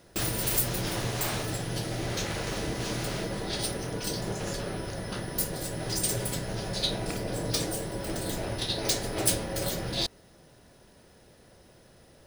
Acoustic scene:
elevator